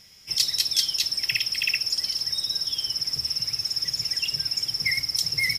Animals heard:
Red-cheeked Cordonbleu